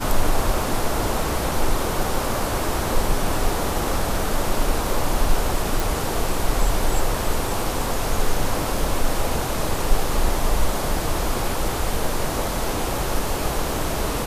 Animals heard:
Golden-crowned Kinglet